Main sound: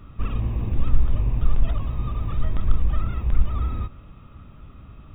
mosquito